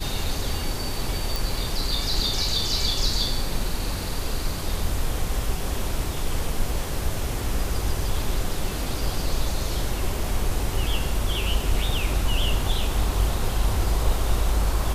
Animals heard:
Chestnut-sided Warbler, Ovenbird, Pine Warbler, Scarlet Tanager, White-throated Sparrow